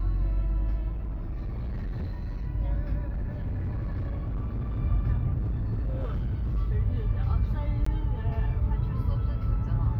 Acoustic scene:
car